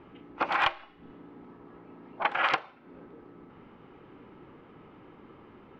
deadbolt;lock
Using a deadbolt.
deadbolt, lock, unlock